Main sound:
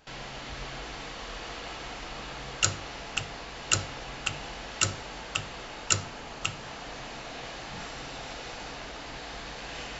valve